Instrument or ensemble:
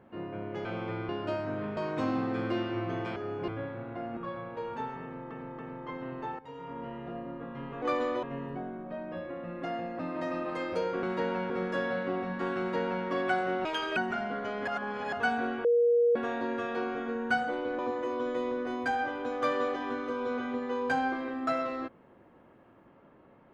solo piano